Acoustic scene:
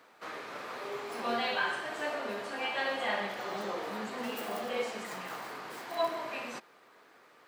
subway station